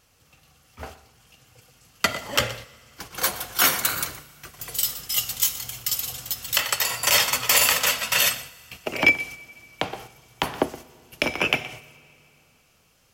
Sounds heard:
cutlery dishes, running water